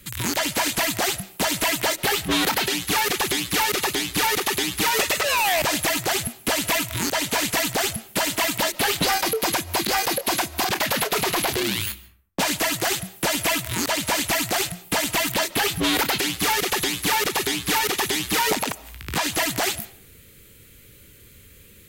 Comically typical 'FM From B' type wubs at 142 BPM
made for my 2019 track 'Knobhead' with Serum